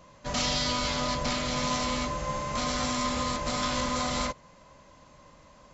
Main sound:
slide rail